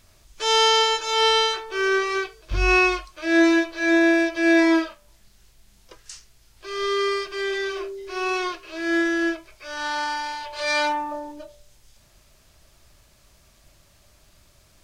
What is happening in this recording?
violin practise 01
Recording of my son practising his violin for the first time, at home. It's a piece of danish music, writtien by Halfdan Rasmussen and Daniel Helldén and its called "Blæsten har så travlt". Roughly translated to "the wind is in a hurry".
Recorded with a TSM PR1 portable digital recorder, with external stereo microphones. Edited in Audacity 1.3.5-beta on ubuntu 8.04.2 linux.
music, practise, violin